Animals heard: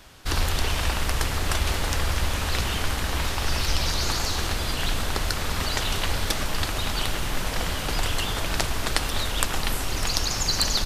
Chestnut-sided Warbler, Red-eyed Vireo